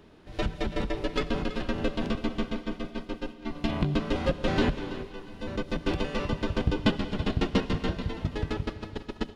heavily processed electric guitar noises made scraping the strings with a cell phone
noise, guitar, processed